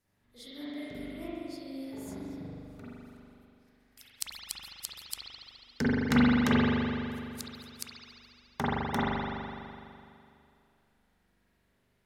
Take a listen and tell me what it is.
mysounds-Nolwenn-ciseaux
mysounds, saint-guinoux